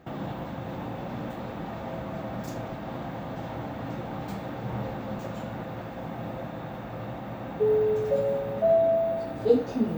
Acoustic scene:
elevator